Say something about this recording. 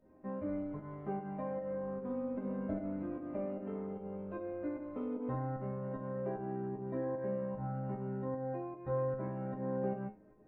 Piano country music
cinematic, music, atmosphere, ambience, country, dark, Piano